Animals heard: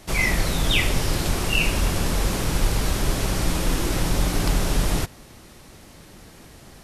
Streaked Saltator